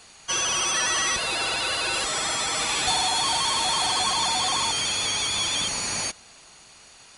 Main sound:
beep or bleep